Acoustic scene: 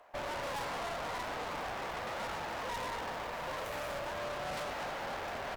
crowded indoor